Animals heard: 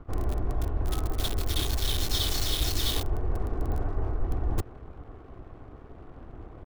Ovenbird